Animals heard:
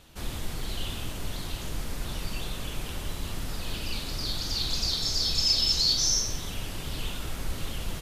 Black-throated Green Warbler, Ovenbird, Red-eyed Vireo